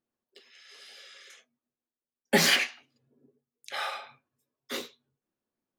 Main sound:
sneeze